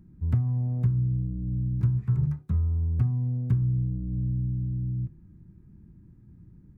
Jazz Bass A 3
jazz, music, jazzy
funky, jazz, jazzy, music